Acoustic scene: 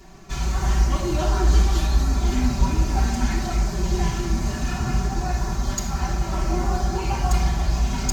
park